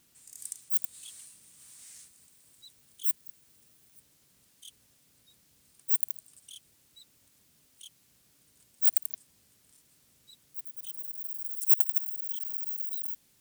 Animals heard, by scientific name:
Odontura maroccana